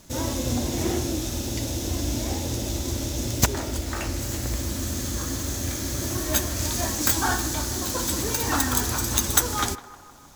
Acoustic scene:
restaurant